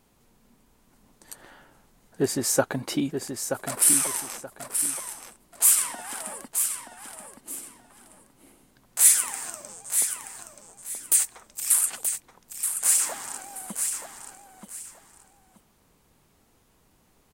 sucking teeth
suck, teeth